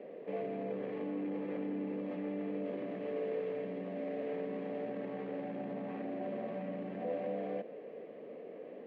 Looking out over the city, clouds looming.
ambient, lofi, glitch, drone, dreamy